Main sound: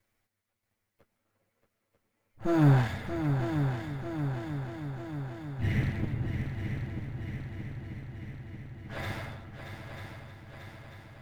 sigh